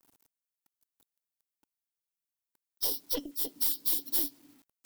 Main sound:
sniff